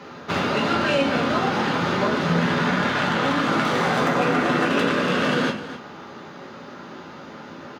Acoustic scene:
park